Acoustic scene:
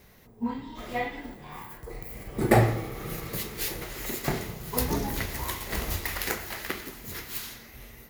elevator